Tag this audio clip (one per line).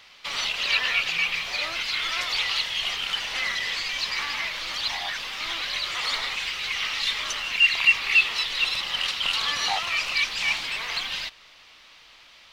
nature
summer
night
field-recording
bird-colony